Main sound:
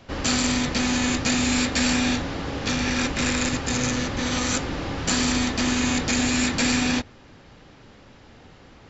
slide rail